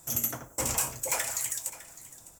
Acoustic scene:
kitchen